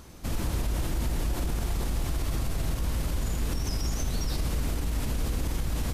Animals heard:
Brown Creeper